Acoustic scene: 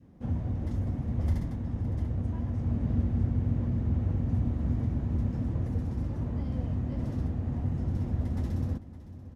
bus